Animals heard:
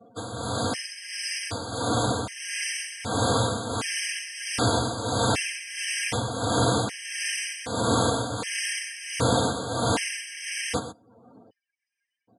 Black-headed Grosbeak, Orange-crowned Warbler